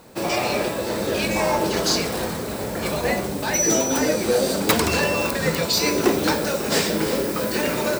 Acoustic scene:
crowded indoor